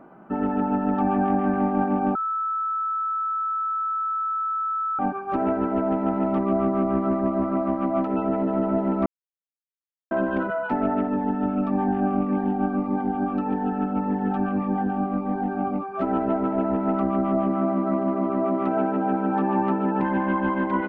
Lofi organ loop Gmaj 90 BPM
90, chill, loops, melody, music, pack, sample